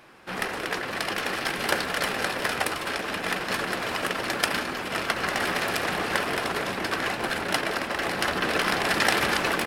Rain Hitting Window [1]
Rain hitting the window.
(I’m a student and would love to upgrade my audio gear, so if you like/download any of my audio then that would be greatly appreciated! No worries if not).
Looking for more audio?
field-recording, weather, nature, rain, rain-hitting-window, pouring-rain